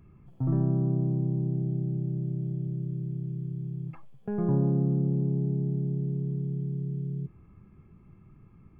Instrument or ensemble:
electric guitar